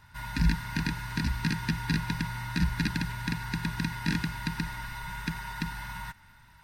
Samsung P80 - 7200rpm - FDB
A Samsung hard drive manufactured in 2004 close up; spin up, writing, spin down.
This drive has 1 platter.
(samsung sp0802n)
samsung, hard, drive, disk, motor, hdd, machine, rattle